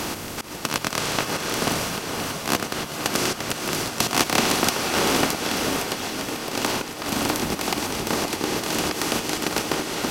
Here I'm cutting up a soda bottle with a serrated knife
bottle, knife, soda